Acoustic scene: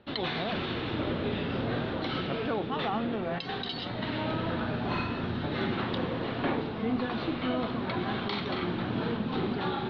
crowded indoor